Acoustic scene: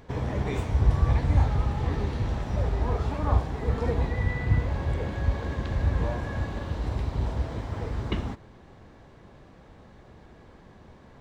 residential area